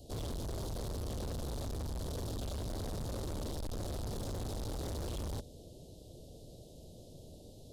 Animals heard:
Red-eyed Vireo